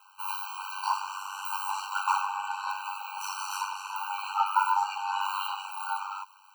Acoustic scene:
cafe